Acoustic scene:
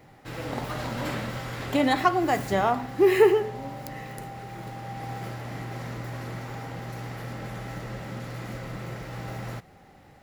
cafe